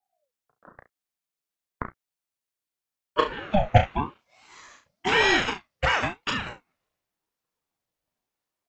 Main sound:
cough